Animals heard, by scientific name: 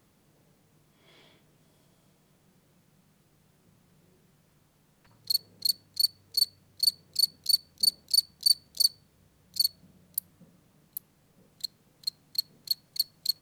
Gryllus bimaculatus